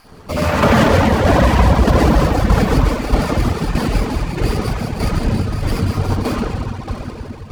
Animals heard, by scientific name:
Cicada orni